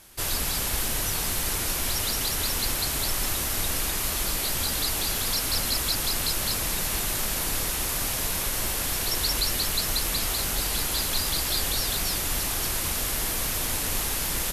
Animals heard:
Hawaii Amakihi